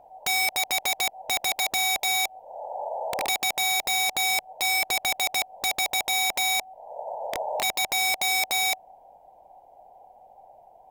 14669.00 kHz CW M12
Morse code number station recorded at 14669.00 CW.
number-station, code, radio, morse, shortwave, static, CW, short-wave, morse-code, communication, station, beep, number, M12, transmission